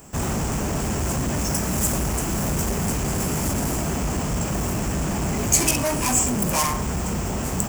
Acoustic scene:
subway